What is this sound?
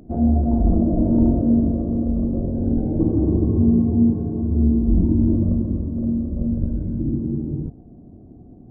Space ambience: space monster, dark atmosphere, screaming alien monster. Hard impact sounds, mutant beast, scary dark tone. Recorded and mastered through audio software, no factory samples. Made as an experiment into sound design, here is the result. Recorded in Ireland.
Made by Michaelsoundfx. (MSFX)
alien, ambience, ambient, atmosphere, dark, deep, drone, future, impact, pad, sci-fi, sounds, soundscape, space